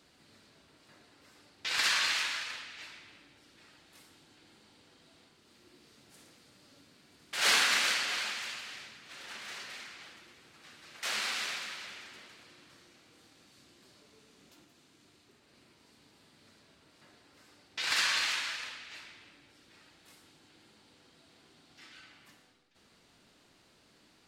Metal dropping into scrap bin 1
Metal offcuts dropping into scrap bin